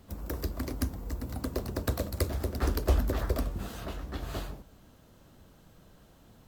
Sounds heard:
footsteps, keyboard typing